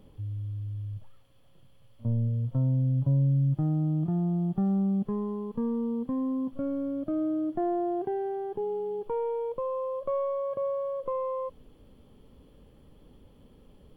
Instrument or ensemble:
electric guitar